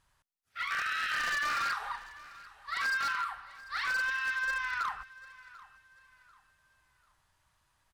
Female Wilhelm Scream
The Wilhelm Scream but the female version (this effect appears in many movies/TV shows)
fear, terror, stock, female, drama, macabre, old, fearful, frightened, wilhelm, scream, horror, scared, haunted